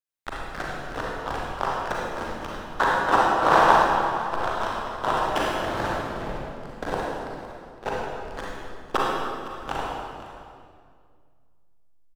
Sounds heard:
run